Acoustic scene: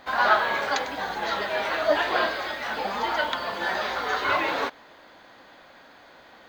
crowded indoor